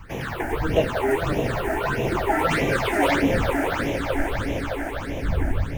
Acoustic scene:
residential area